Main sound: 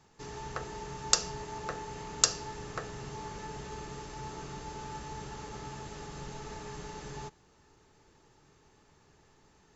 valve